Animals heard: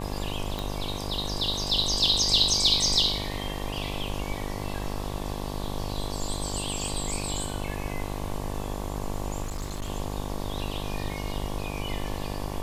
Black-and-white Warbler, Black-capped Chickadee, Ovenbird, Rose-breasted Grosbeak, Wood Thrush